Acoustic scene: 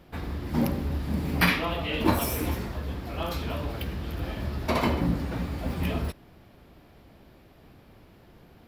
restaurant